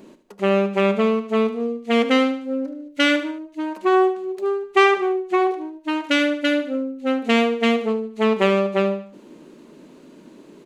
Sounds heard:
wind instrument and woodwind instrument, musical instrument, music